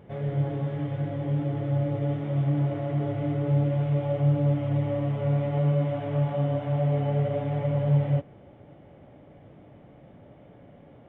horn-like vocal drone with thumps
multiple layers of vocals run through piles of reverb, mumbles, thumps, looped
ambient, atmosphere, creepy, dark, dark-ambient, drone, drone-loop, electronic, horn, horror, loop, noise, reverb, sinister, spooky, vocal